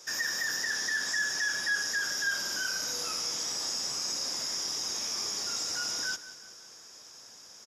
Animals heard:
Buff-throated Woodcreeper, Hauxwell's Thrush